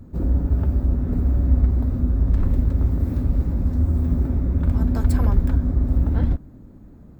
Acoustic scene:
car